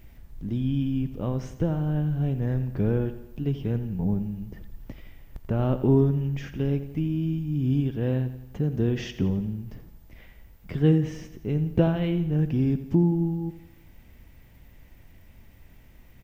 Stille Nacht - I try to sing
My try to "sing" for the user zostar. It's the german version of Silent Night.
I don't think I'm a good singer but I wanted to help her so much!
But if you send me your project where you use this or parts of it I will be very glad!
Made with my voice and recorded with a cheap microphone in Audacity.
christmas, german, heilige, nacht, night, silent, song, stille